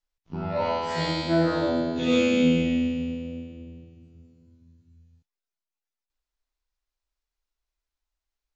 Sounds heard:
speech synthesizer, speech, human voice